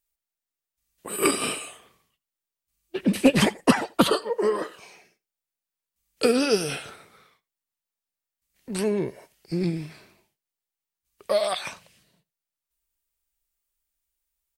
AS016231 Disdain Disgust
voice of user AS016231
disdain, disgust, human, male, man, vocal, voice